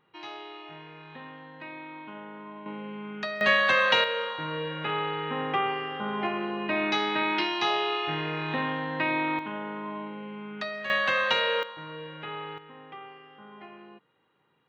Piano Rnb.
Piano which I played Hope will usable for you
Keys, Piano